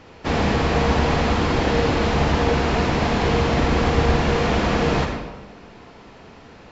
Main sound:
fan